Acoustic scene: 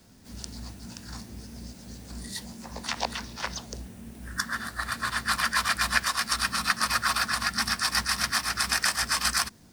restroom